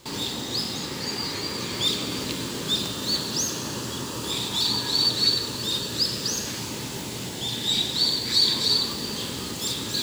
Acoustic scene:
park